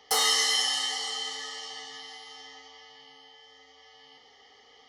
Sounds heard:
hi-hat, cymbal, percussion, musical instrument, music